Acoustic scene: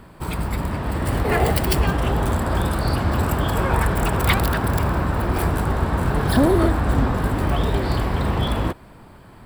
park